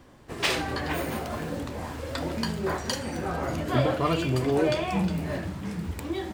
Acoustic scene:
restaurant